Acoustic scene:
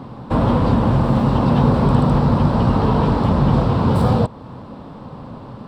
residential area